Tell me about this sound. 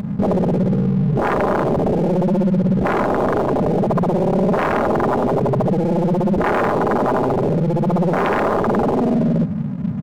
I wanted to create some synth tracks based on ancient geometry patterns. I found numerous images of ancient patterns and cropped into linear strips to try and digitally create the sound of the culture that created them. I set the range of the frequencies based on intervals of 432 hz which is apparently some mystical frequency or some other new age mumbo jumbo.
image, loop, pattern, synth